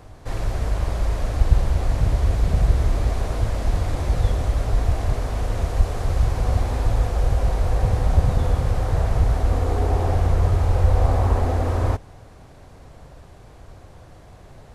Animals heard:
Red-winged Blackbird